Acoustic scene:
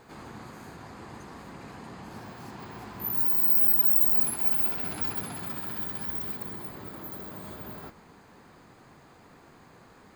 street